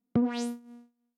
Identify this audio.
Transition sound from one screen or menu to another, could be used for game sounds.